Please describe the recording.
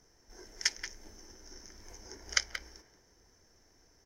The cracking of a vinyl.
Recorded with an Alctron T 51 ST.
{"fr":"Grésillements vinyle 1","desc":"Les grésillements d'un vinyle.","tags":"musique vinyle gresillement retro"}